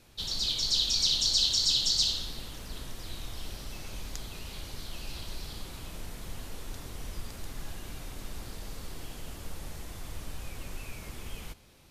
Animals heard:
American Robin, Black-throated Blue Warbler, Ovenbird, Red-eyed Vireo, Tufted Titmouse